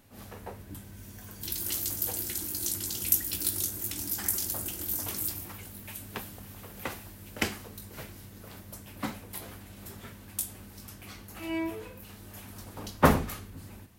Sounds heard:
door open close, footsteps, running water